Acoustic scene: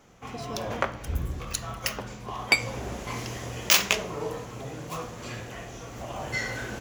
restaurant